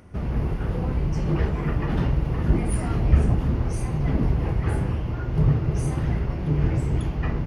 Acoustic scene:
subway